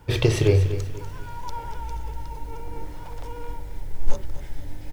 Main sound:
mosquito